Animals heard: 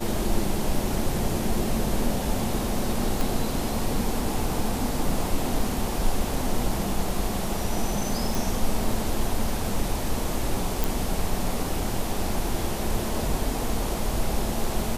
Black-throated Green Warbler, Yellow-rumped Warbler